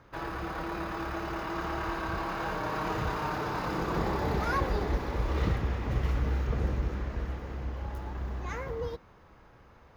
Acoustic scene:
residential area